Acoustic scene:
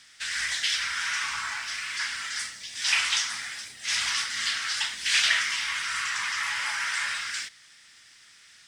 restroom